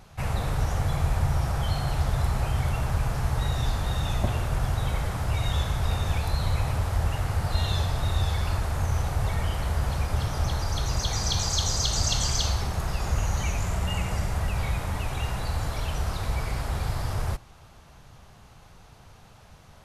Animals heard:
Blue Jay, Gray Catbird, Northern Cardinal, Ovenbird